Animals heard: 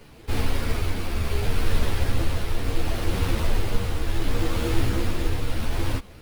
Dark-eyed Junco